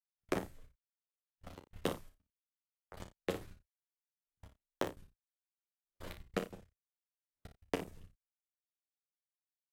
Footsteps Mountain Boots Rock Jump Sequence Mono
Footsteps, Jump and Land on Rock (x6) - Mountain Boots.
Gear : Rode NTG4+